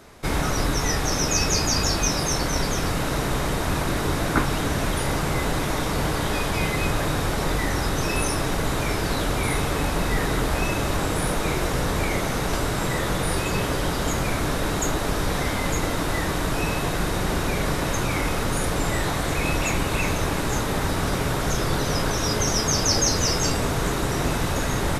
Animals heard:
Green Jay, Slate-throated Redstart, Yellow-backed Oriole